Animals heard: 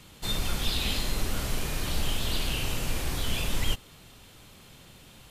American Crow, Eastern Wood pewee, Hermit Thrush, Red-eyed Vireo, Rose-breasted Grosbeak